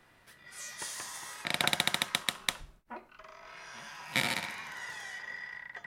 Recording of a creaking door in a small room. Recorded with a Zoom H4N recorder, cleaned up in Audacity (44.1 16 bit).
CC 0 so do as you want!